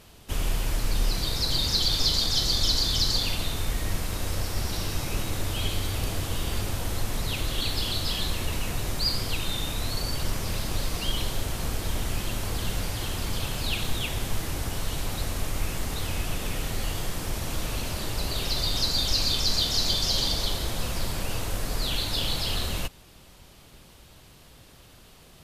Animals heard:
Black-throated Blue Warbler, Blue-headed Vireo, Eastern Wood pewee, Mourning Warbler, Ovenbird